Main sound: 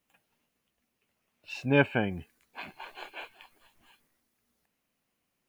sniff